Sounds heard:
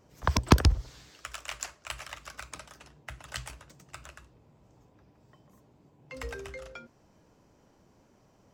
keyboard typing, phone ringing